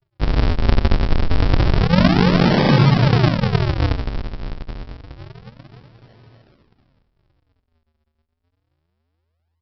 Cinematic Music - Relinquish
A very old cinematic track i made, never got sold and used in a production.
Maybe it will have a purpose on here.
I hope anyone could make use of this sometime.
Enjoy.